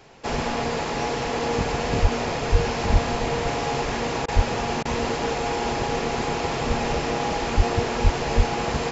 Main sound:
fan